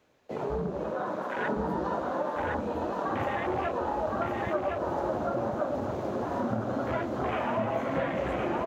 swimming pool lessons
Short recording of very busy pool with multiple lessons. England
pool, children